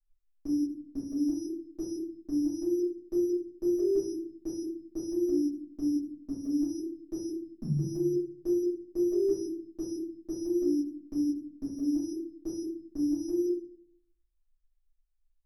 Bitcrushed Melody Dry
This is the original melody I made with FL Studio With 3 osc.
90 BPM.
32 bars long.
Injoy.
Sine-wave, Melody, Bitcrushed